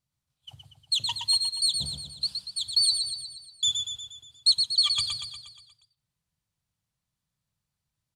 Sonido: 25
Etiquetas: Pizarra Audio UNAD
Descripción: Captura sonido de pizarra
Canales: 1
Bit D.: 16 Bits
Duración: 00:00:07
Audio, Pizarra, UNAD